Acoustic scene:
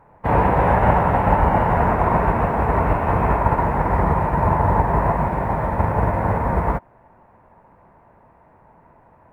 street